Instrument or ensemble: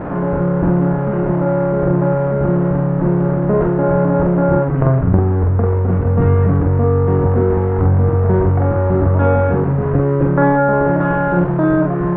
acoustic guitar